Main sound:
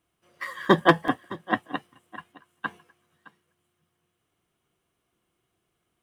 laughter